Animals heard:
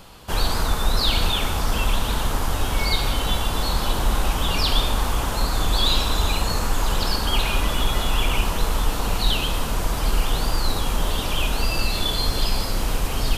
Black-and-white Warbler, Blue-headed Vireo, Eastern Wood pewee, Hermit Thrush, Red-eyed Vireo